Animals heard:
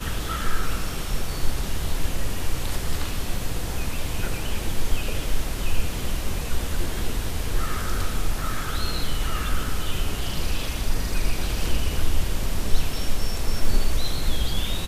American Crow, American Robin, Black-throated Green Warbler, Eastern Wood pewee, Red Squirrel, Scarlet Tanager